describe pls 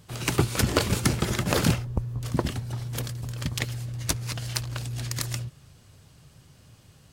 digging through box
Shuffling through paper and containments of a big old trunk